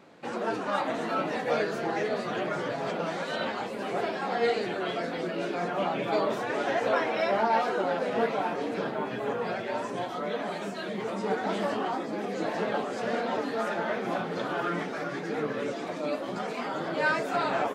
conference chatter 3
About 2:50 of nondescript chatter of a medium sized crowd. Recorded from a conference, in-between speakers.
ambiance, chatter, conference, conversation, crowd, noise, office, people